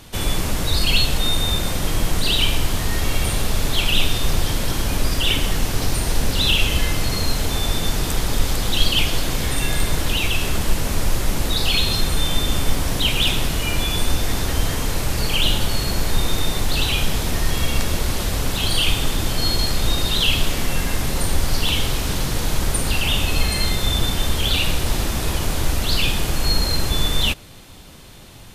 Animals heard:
Black-capped Chickadee, Eastern Chipmunk, Hermit Thrush, Red-eyed Vireo